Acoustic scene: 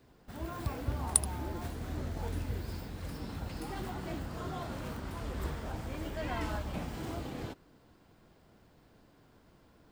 residential area